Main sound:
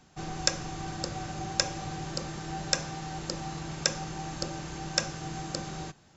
valve